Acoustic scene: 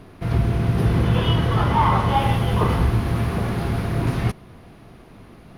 subway